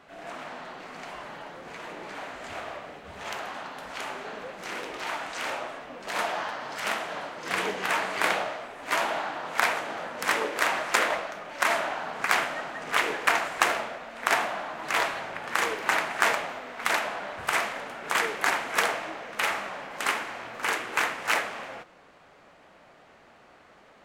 AMBIENCE MANIFESTATION SANT CELONI (FORA LES FORCES D'OCUPACIÓ)
Manifestation in Sant Celoni (Catalonia). People call let the occupation forces leave in Catalan